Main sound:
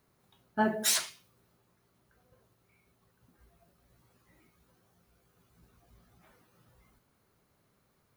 sneeze